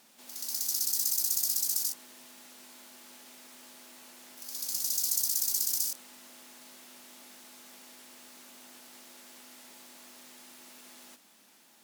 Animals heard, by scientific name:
Chorthippus biguttulus